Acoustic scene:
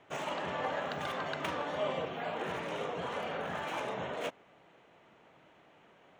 cafe